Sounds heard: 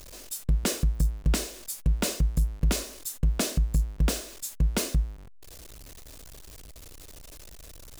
snare drum, drum, percussion, musical instrument, music